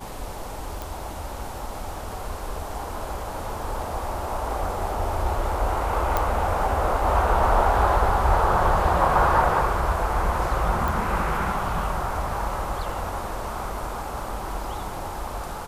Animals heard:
Cassin's Vireo